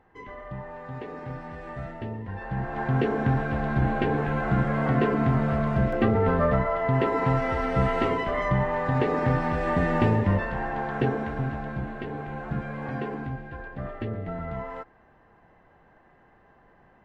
Short tune I made while messing around with music for podcasting. All made in ProTools.
Loop, mood, Ambient